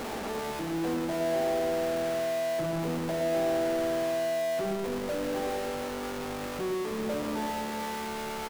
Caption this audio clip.
Piano loops 034 octave short loop 120 bpm
120, 120bpm, bpm, free, loop, Piano, reverb, samples, simple, simplesamples